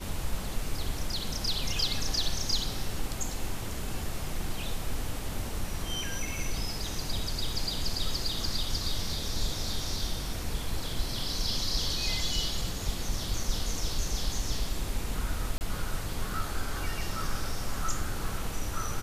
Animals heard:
American Crow, Black-and-white Warbler, Black-throated Blue Warbler, Black-throated Green Warbler, Ovenbird, Red-eyed Vireo, Wood Thrush